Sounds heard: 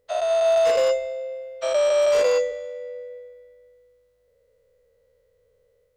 doorbell, door, domestic sounds and home sounds, alarm